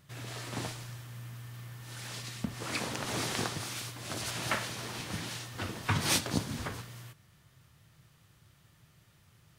Foley, getting in and out of bed, sheets, fabric rustle
Getting in and out of bed, sheet and bed movement with rustles
waking, up, wake, bed, sheets, foley